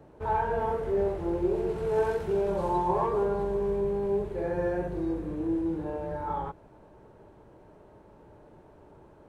Call to Prayer recorded outside Jumeirah Mosque, Dubai. January 2012